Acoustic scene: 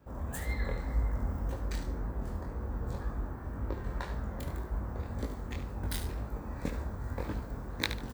park